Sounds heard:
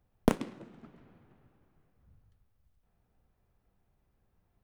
fireworks, explosion